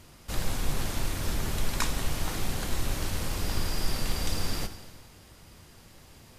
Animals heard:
Dark-eyed Junco